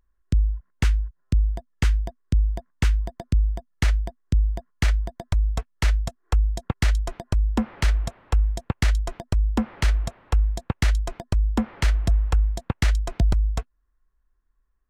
Easy Electronic Beat 1
A simple beat.
Beat, Easy, Low-Key